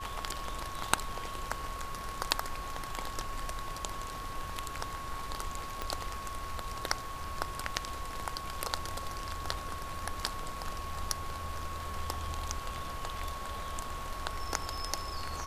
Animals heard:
Black-throated Green Warbler, Scarlet Tanager